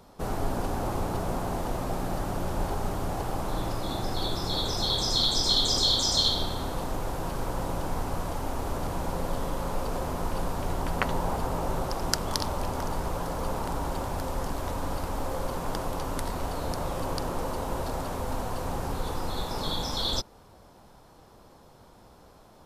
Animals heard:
Ovenbird